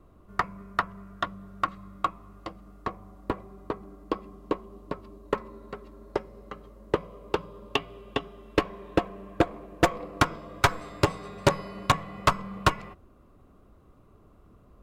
A mouse with a walking stick is jumping on my guitar. It's OK for me. My cat agree. But not my wife.
fun, mouse, weird, funny, animals